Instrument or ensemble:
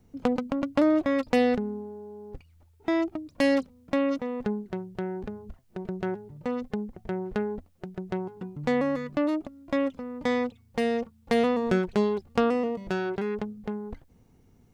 acoustic guitar